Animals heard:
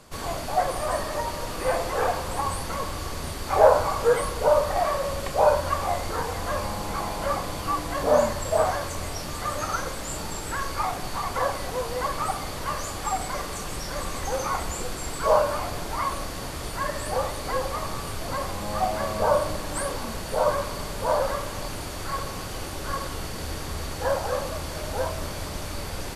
Chestnut-capped Brushfinch